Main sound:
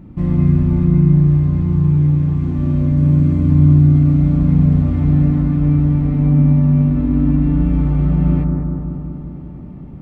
piano